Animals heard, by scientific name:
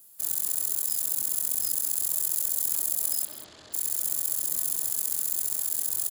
Conocephalus fuscus